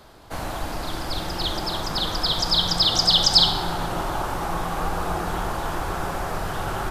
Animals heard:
Ovenbird, Red-eyed Vireo